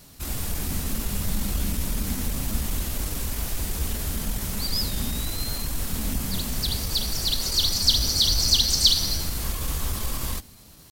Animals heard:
Eastern Wood pewee, Ovenbird, Pine Warbler